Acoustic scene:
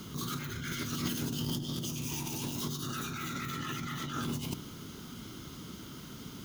restroom